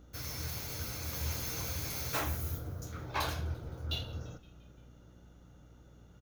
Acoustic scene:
restroom